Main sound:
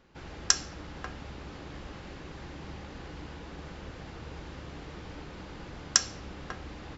valve